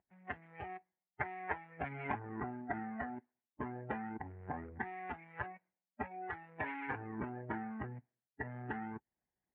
gl-electro-bass-loop-003
This loop is created using Image-Line Morphine synth plugin
trance, loop, electro, synth, electronic, dance, bass